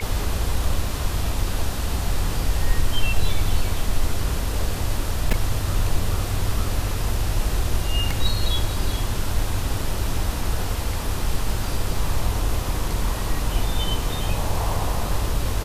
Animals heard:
Hermit Thrush